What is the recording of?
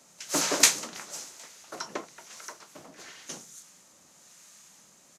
wood hit poc
wood hits hit poc pock bang bois platform